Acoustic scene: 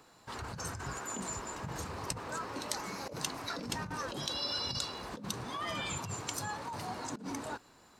park